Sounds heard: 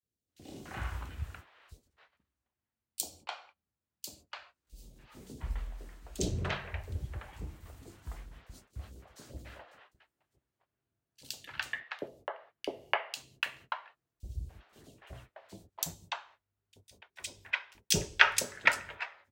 door open close, footsteps, light switch